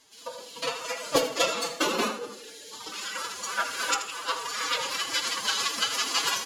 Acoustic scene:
kitchen